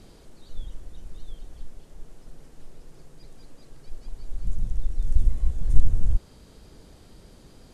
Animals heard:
Hawaii Amakihi